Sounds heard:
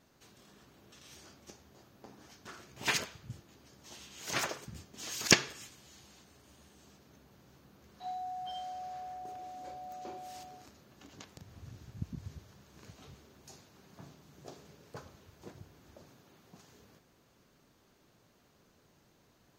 bell ringing, footsteps